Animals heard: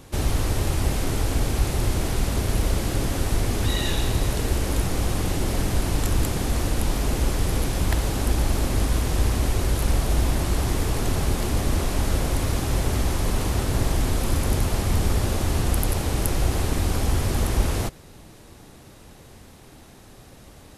Blue Jay